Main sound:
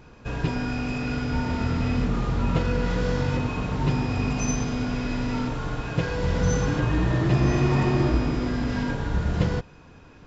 slide rail